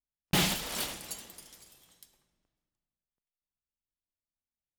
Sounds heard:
shatter, glass